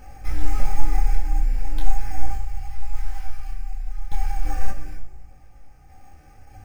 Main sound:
mosquito